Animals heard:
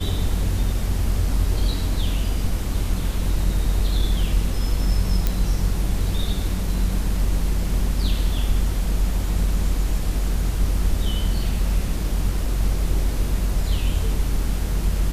Black-and-white Warbler, Black-throated Green Warbler, Blue-headed Vireo, Winter Wren